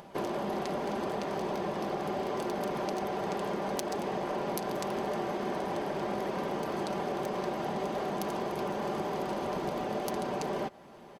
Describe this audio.
Forge - Coal burning with fan on close
Coal burning is a forge while the fan is on, close.
crafts, work